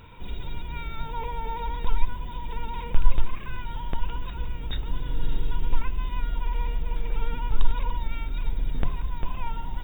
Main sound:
mosquito